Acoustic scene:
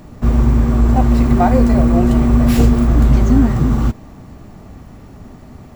bus